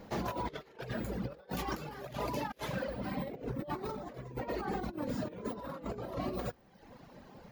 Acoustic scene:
cafe